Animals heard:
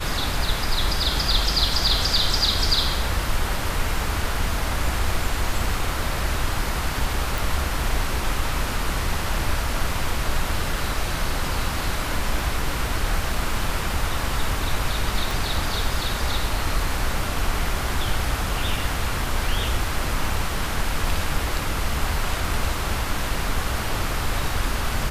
Blackburnian Warbler, Ovenbird, Red-eyed Vireo